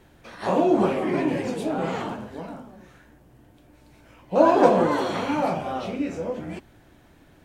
Crowd Ooohs and Ahhhs in Excitement
Excited audience likes what they see.
Perfect for a game show type of piece or for that retro infomercial feel.
Four different oohs and ahhs.
ooh, oooh, unison, comedy, male, live, excited, ah, gameshow, ahh, crowd, female, audience, television, surprise, show, human, ahhh, game, voice